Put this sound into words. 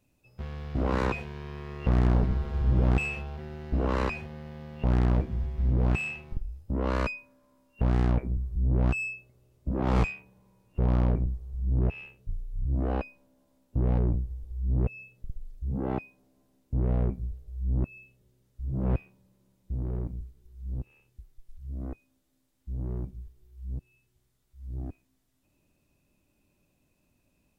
Patch on my Doepfer A-100 modular synthesizer.
Cut and normalized using ocenaudio.
It's always nice to hear what projects you use these sounds for.
You can also check out my pond5 profile. Perhaps you find something you like there.